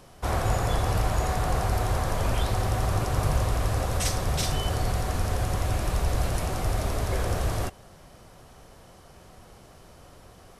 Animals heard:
Red-winged Blackbird, Song Sparrow, Wood Thrush